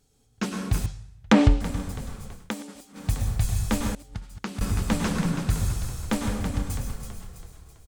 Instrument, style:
drum kit, funk